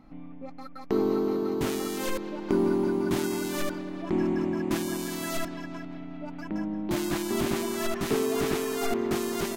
Horribly distorted horn sound